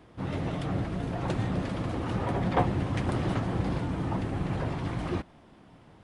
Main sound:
shout